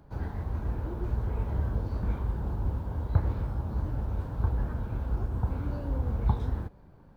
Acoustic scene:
park